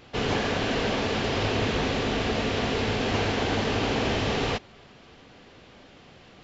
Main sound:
fan